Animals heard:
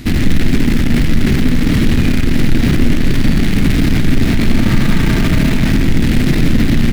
Black-throated Green Warbler, Blue Jay